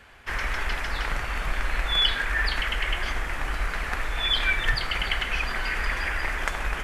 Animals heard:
Apapane, Iiwi